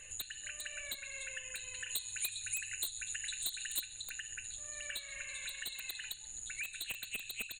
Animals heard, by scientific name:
Dendropsophus minutus, Dendropsophus nanus, Leptodactylus podicipinus, Physalaemus albonotatus